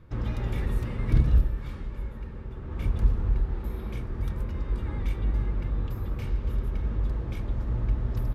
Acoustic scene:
car